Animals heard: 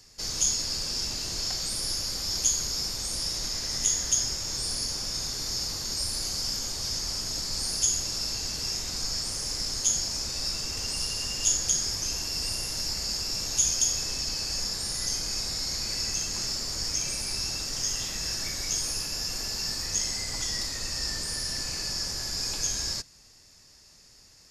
Elegant Woodcreeper, unidentified bird